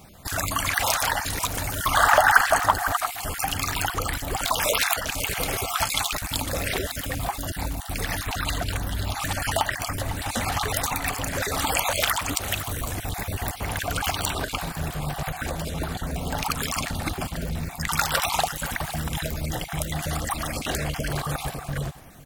dramalj croatia beach
Recorded on the beach of Dramalj, Croatia at around midnight, on 2007-06-25. You can hear the water lashing the rocks and some city noise. This sample is made from about 7 separate recordings.
Location (recordings were made around here, but at night):
Recorded using Rode NT4 -> custom-built Green preamp -> M-Audio MicroTrack. Unprocessed.